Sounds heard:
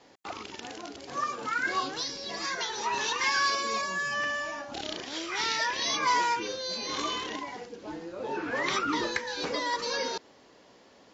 singing, human voice